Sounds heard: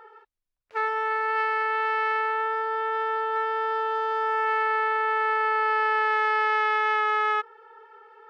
trumpet, brass instrument, musical instrument, music